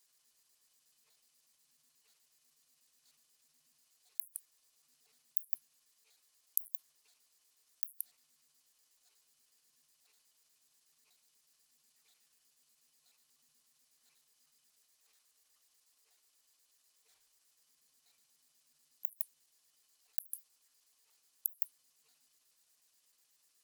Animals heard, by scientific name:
Isophya lemnotica